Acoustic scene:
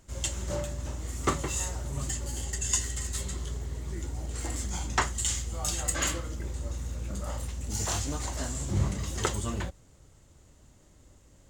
restaurant